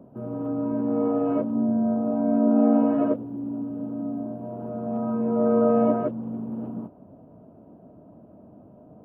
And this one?
Horror Atmosphere
Some good old fashioned horror ambience. Made using Mixcraft 9.
loop, Ambience, digital, Horror